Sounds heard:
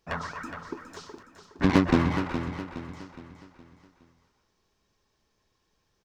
guitar, plucked string instrument, musical instrument, music